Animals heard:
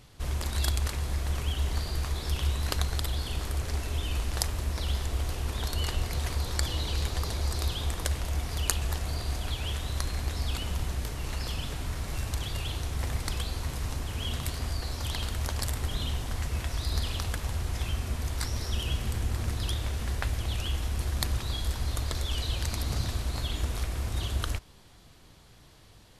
Eastern Wood-Pewee, Ovenbird, Red-eyed Vireo